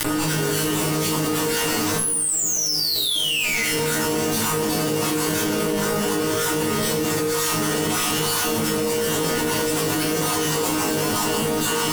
Beehive stereo recording
Nature, Field-recording, Danger, Insects